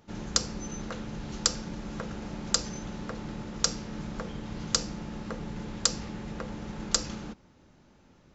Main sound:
valve